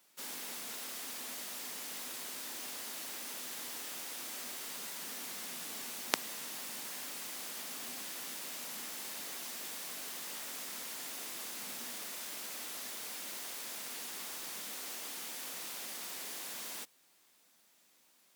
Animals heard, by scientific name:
Isophya modestior